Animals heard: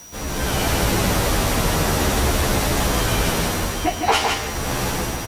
Blue Jay